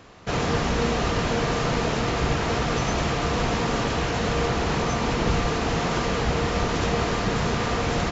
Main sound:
fan